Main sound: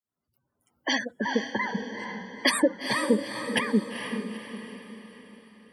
cough